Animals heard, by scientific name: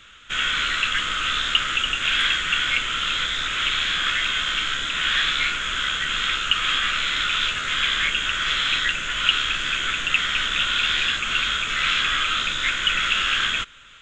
Dendropsophus nahdereri, Scinax perereca, Sphaenorhynchus surdus